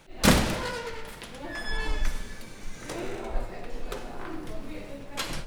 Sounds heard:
slam, door, domestic sounds and home sounds